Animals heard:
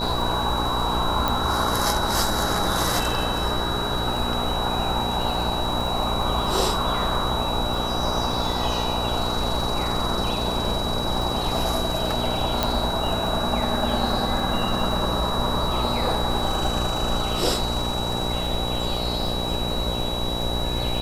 American Robin, Chestnut-sided Warbler, Eastern Wood pewee, Red Squirrel, Red-eyed Vireo, Wood Thrush